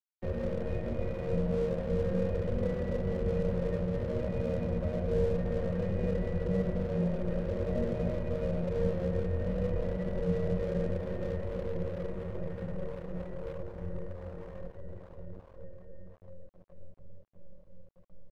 UNEASY MUSIC
DISTORTED, SUSPENSE, TERROR, SOUNDTRACK, UNEASY, HORROR, EVIL